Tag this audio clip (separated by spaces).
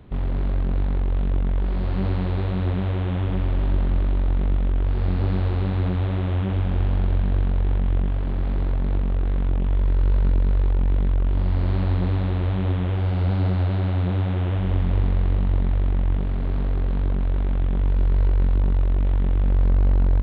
3 nordlead